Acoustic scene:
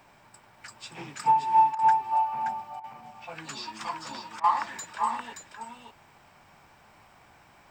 elevator